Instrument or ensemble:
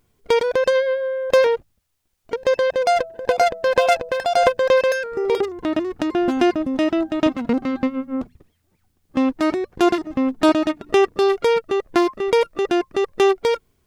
acoustic guitar